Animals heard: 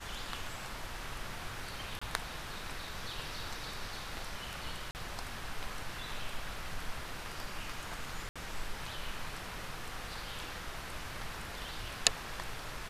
Blackburnian Warbler, Ovenbird, Red-eyed Vireo